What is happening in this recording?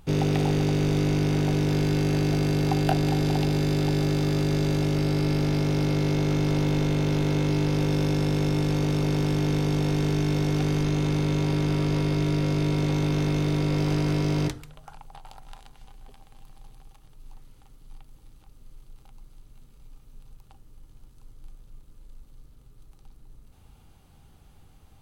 Espresso Coffee Machine